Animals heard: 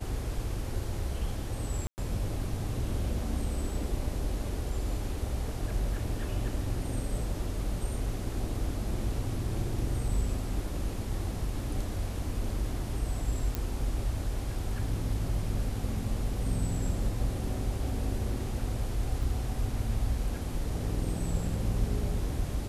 American Robin